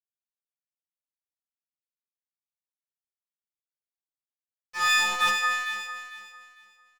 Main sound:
cough